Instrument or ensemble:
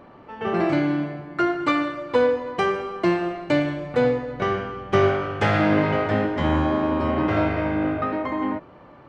solo piano